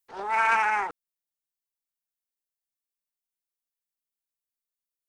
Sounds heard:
meow, cat, domestic animals and pets, animal